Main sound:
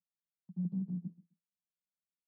sniff